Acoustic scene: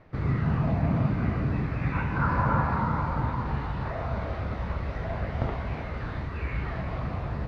park